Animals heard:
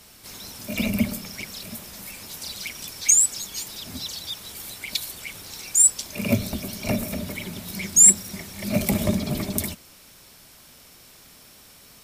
Red-cheeked Cordonbleu